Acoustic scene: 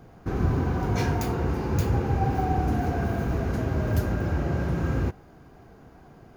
subway